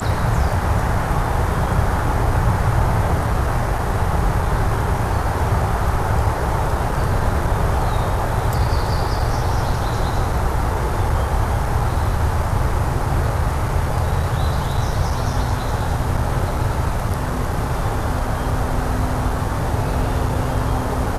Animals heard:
American Goldfinch